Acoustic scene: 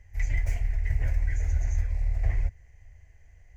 bus